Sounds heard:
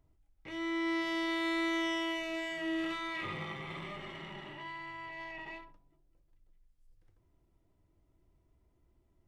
bowed string instrument, musical instrument, music